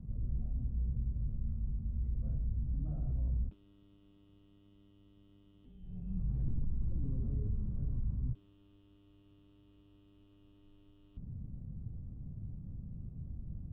AboutTheSchools DP ES school bell
barcelona, bell, Doctor-Puigvert, ring, ringing, school, sonsdebarcelona, spain